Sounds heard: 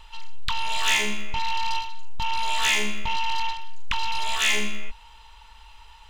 alarm